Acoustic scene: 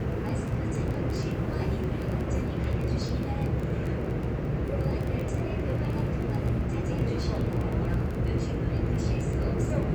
subway